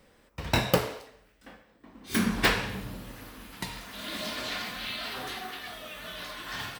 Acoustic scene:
restroom